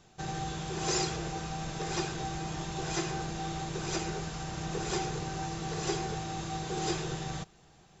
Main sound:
slide rail